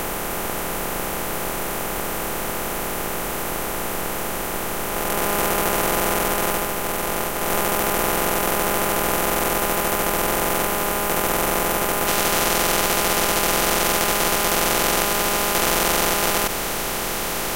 Phone transducer suction cup thing on various places on the laptop while running, opening windows, closing windows, etc.
buzz, electricity, electro, hum, magnetic, transducer